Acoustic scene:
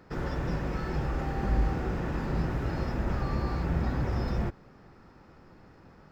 car